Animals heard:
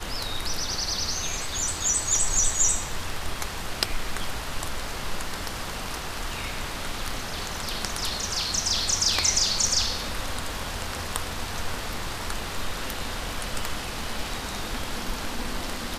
Black-and-white Warbler, Black-capped Chickadee, Black-throated Blue Warbler, Ovenbird